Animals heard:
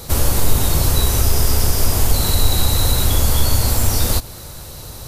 Winter Wren